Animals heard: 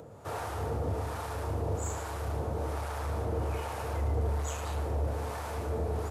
Baltimore Oriole, unidentified bird